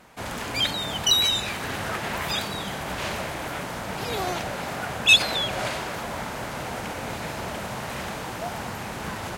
AMB CityPark Day Seagull People
Ambience in the park Lafontaine in Montreal during the day.
park-lafontaine, people, trafic